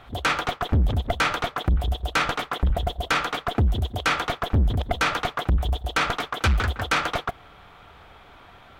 abstract-electrofunkbreakbeats 126bpm-directorscut
this pack contain some electrofunk breakbeats sequenced with various drum machines, further processing in editor, tempo (labeled with the file-name) range from 70 to 178 bpm. (acidized wave files)
abstract, beat, breakbeats, club, dance, distorsion, dj, drum, drum-machine, effect, electro, elektro, filter, funk, hard, heavy, house, loop, percussion, phat, processing, producer, reverb, rhytyhm, soundesign, techno